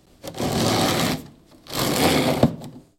G9 moving heavy furniture
a man moves a heavy furniture inside a living room